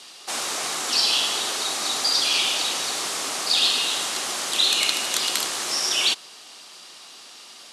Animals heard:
Red-eyed Vireo